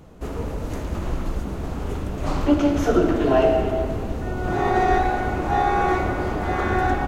It's the sound of a subway train entering the station "Frankfurter Ring" in Munich. It's a new type, modern subway train. You hear somebody walking towards a door pulling a trolley case. Doors open, announcement comes, doors close, train leaves.